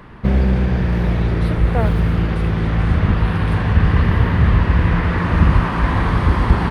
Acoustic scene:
street